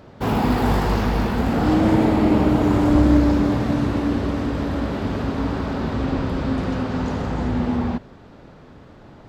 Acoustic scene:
street